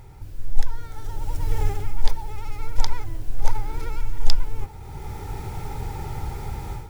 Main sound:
mosquito